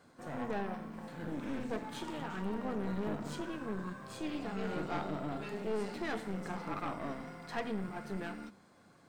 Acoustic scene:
crowded indoor